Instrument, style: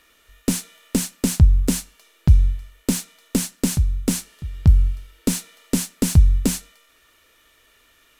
drum kit, rock